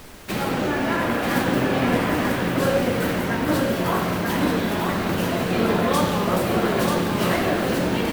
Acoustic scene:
subway station